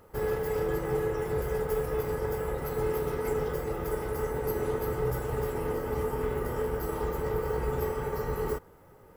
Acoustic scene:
restroom